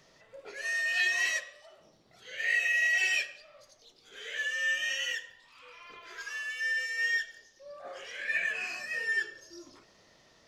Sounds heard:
livestock and farm animals and working animals, animal